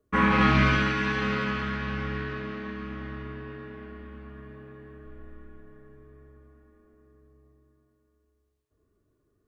China Gong 01
cymbal cymbals drums one-shot bowed percussion metal drum sample sabian splash ride china crash meinl paiste bell zildjian special hit sound groove beat
crash, zildjian, one-shot, sabian, paiste, percussion, bell, hit, groove, china, cymbals, cymbal, sound, gong, beat, special, drum, sample, ride, drums, metal, bowed, meinl, splash